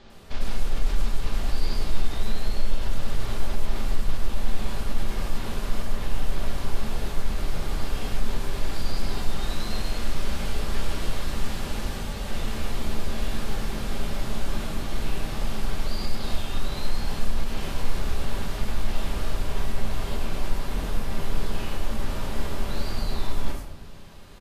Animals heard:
Eastern Wood pewee, Red-eyed Vireo